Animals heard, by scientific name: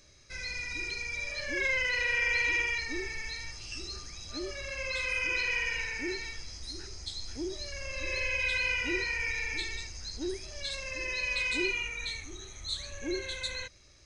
Dendropsophus nanus, Leptodactylus fuscus, Leptodactylus labyrinthicus, Physalaemus albonotatus